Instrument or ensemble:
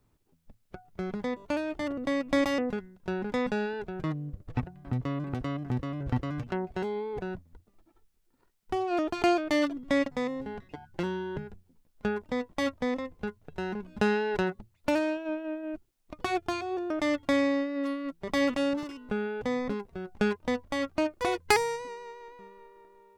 acoustic guitar